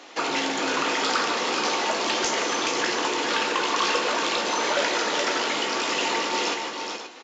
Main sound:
pump